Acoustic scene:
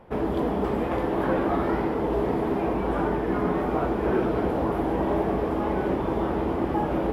crowded indoor